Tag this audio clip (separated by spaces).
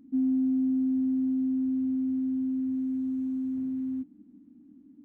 digitopia Digit Gamelan Gamel o porto Java Casa-da-m pia sica